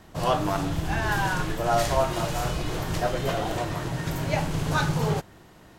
Thailand Bangkok side street market morning activity and motorcycles6
Thailand Bangkok side street market morning activity and motorcycles